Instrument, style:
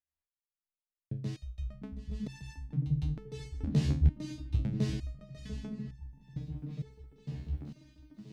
drum kit, pop